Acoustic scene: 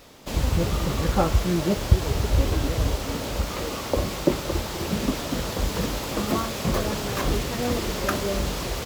park